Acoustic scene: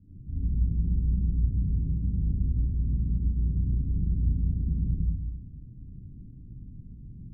bus